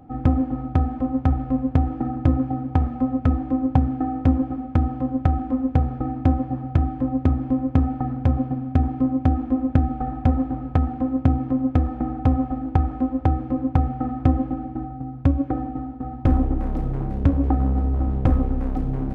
Interscope (stealth music)
Background music for suspenseful and stealth scenes, 120.00 bpm, 1 bar 1/4, Made in Ableton live
STIX